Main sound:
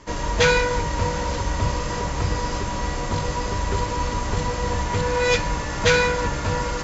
slide rail